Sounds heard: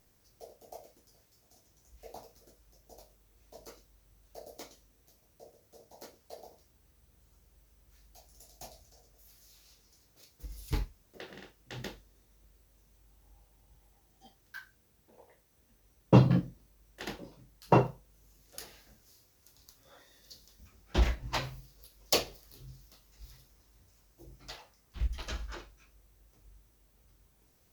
cutlery dishes, door open close, footsteps, keyboard typing, light switch